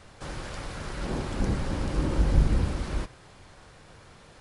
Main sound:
thunder